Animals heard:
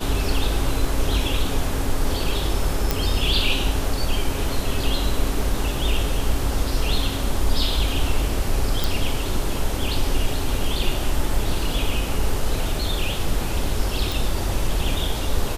Black-throated Green Warbler, Red-eyed Vireo